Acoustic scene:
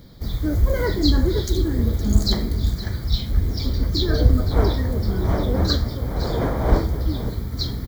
park